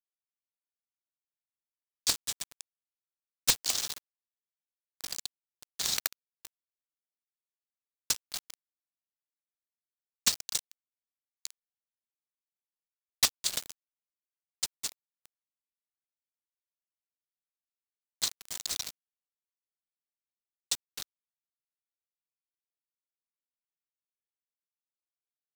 Pine cones dropping and landing on a bed of pine needles. This recording was made on a windy day, so there is some background "whooshing" wind; all in all, I think these pine cones softly landing on the needles can be put to good use.
Recording made with my Zoom H4N recorder, with a Rode NTG-2 shotgun microphone. For this recording I literally wanted to get as close as I could, so I placed the shotgun microphone on the ground and carefully let the pine cones fall as close to the microphone as possible, but without hitting it. *Not easy to do. I did edit out some of the direct hits!
Enjoy, and if you ever get the chance to spend a warm afternoon in the peace of a thick stand of pines, you should.